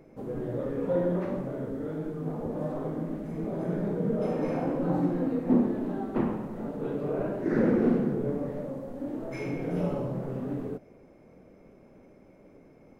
Hallway 1(people chatting in another room, voices)
Hallway ambience with people talking in the background.